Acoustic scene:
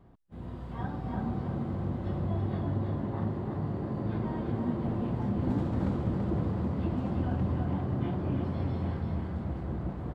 bus